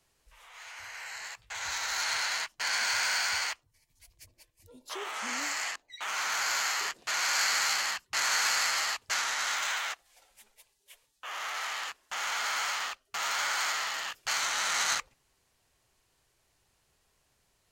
This is the voice of a 3 week old cockatiel going crazy because I picked him up.
baby-bird, bird, cockatiel, field-recording, scream, screech